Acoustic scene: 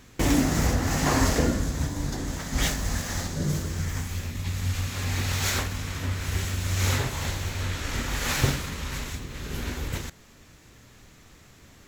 elevator